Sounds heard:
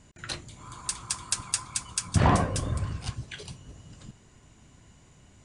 fire